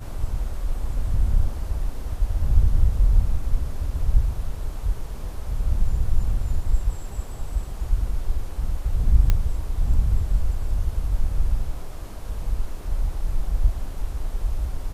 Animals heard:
Golden-crowned Kinglet